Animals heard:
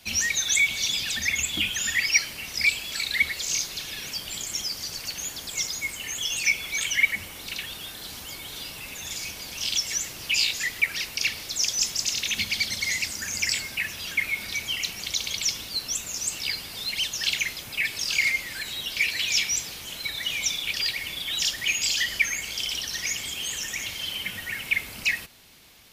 White-browed Robin-Chat, White-browed Sparrow-Weaver